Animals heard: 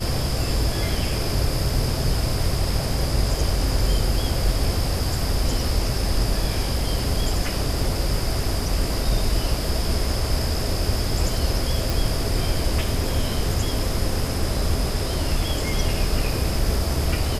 American Goldfinch, Blue Jay